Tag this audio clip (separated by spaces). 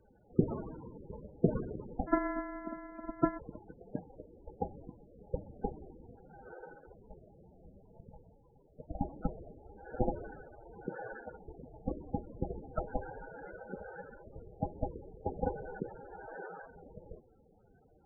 atmosphere bang celebration explosions firework fireworks new-year newyear pyrotechnics